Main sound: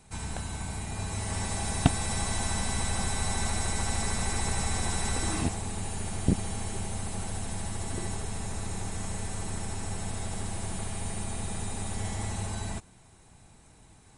washing machine